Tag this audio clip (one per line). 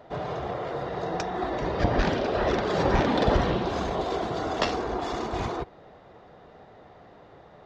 Contact-mic
Freight
Piezo
Rail
Sound-design
Train